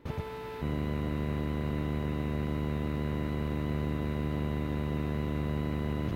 on hold1
analog, comms, communication, digital, distorted, distortion, electronic, field-recording, garbled, government, military, morse, noise, radar, radio, receiver, signal, soundscape, static, telecommunication, telegraph, transmission, transmitter